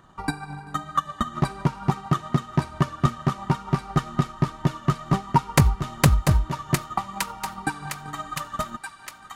Intro Synth
Ambient looping synth with electronic ambient sound over the top, some drums for depth, could be useful as an intro or spacer in a track
drums, intro, piano, synth